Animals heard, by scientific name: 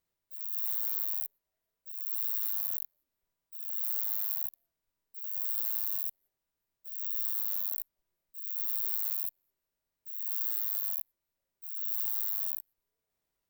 Uromenus elegans